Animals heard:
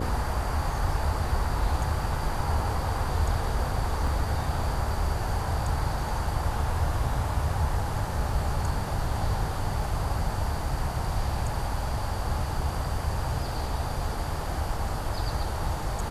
American Goldfinch